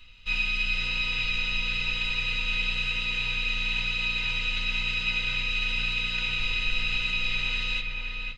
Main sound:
vacuum cleaner